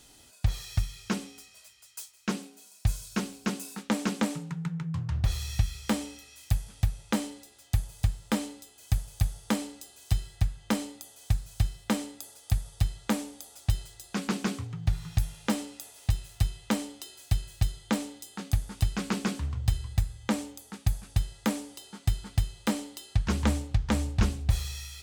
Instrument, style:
drum kit, rock